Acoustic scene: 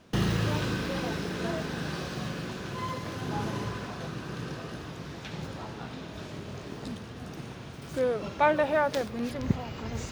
residential area